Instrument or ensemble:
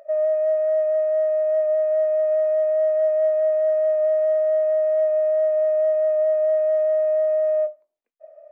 ocarina